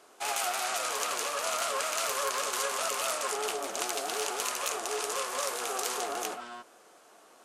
Killing the paper shredder with too many sheets. Then trying to get the paper out backwards and forwards. Etc.